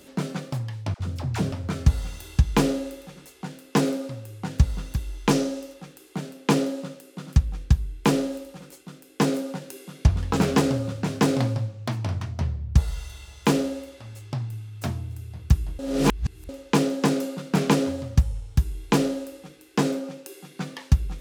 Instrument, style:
drum kit, rock